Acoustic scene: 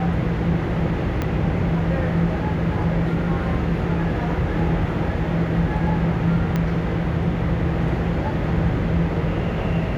subway